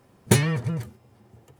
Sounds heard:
guitar, plucked string instrument, musical instrument, music